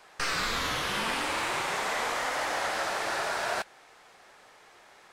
Want 100% pure hardstyle screeches then this is the stuff you want. Fear this is just a mild description of this screech. Will make most people go nuts on the dancefloor.